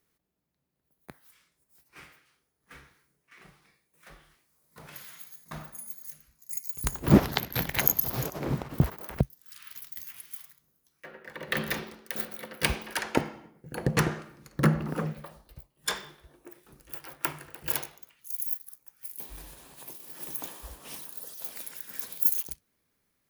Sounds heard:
door open close, footsteps, keychain